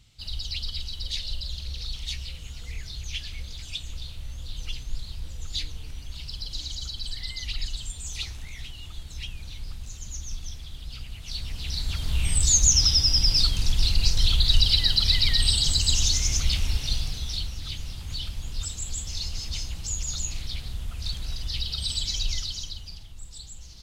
garden birds 02
Still in my garden, and the birds are singing. They really make you feel the summer breaking through a cold winter and spring.
This was recorded with a Sony HI-MD walkman MZ-NH1 minidisc recorder and a pair of binaural microphones.
garden, wind, binaural, birds